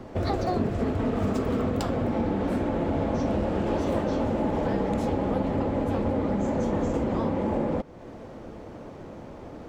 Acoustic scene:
bus